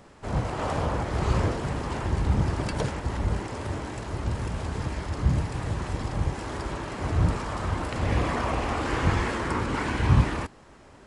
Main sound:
bicycle